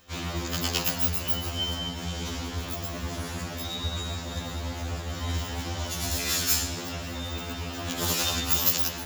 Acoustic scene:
subway station